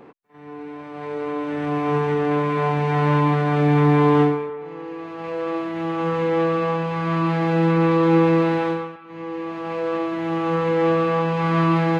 Autumn leaf
A cinematic string loop. Made in Adobe Audition and garage band. Inluding synth: machine language, bass and violins. Recording date 5th January 2014.
bass, Cinema, Loop, melody, music, Orchestra, Strings, synth, violins